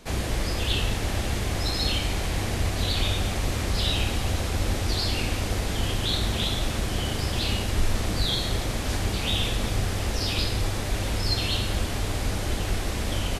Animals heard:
Red-eyed Vireo, Scarlet Tanager